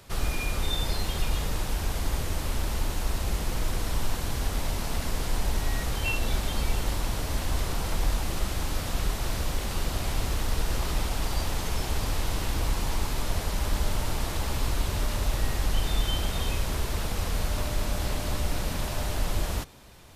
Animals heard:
Hermit Thrush